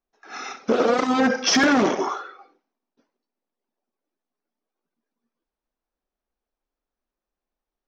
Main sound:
sneeze